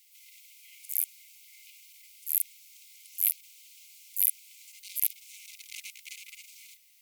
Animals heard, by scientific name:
Poecilimon gracilis